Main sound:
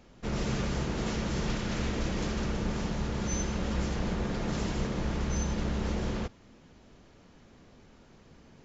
fan